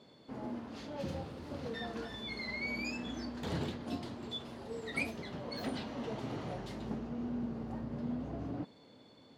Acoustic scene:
bus